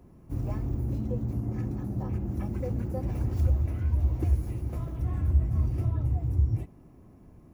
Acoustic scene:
car